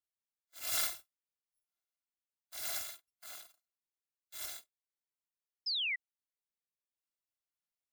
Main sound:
sniff